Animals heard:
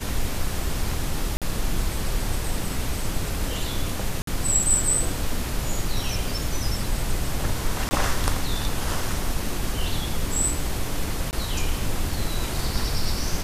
Black-throated Blue Warbler, Blue-headed Vireo, Brown Creeper, Golden-crowned Kinglet